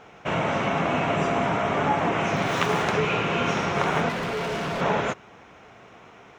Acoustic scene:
subway